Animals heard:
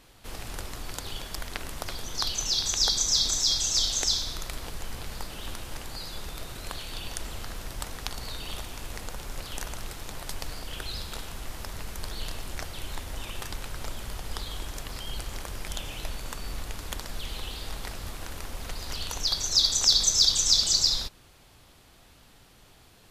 Black-throated Green Warbler, Eastern Wood pewee, Ovenbird, Red-eyed Vireo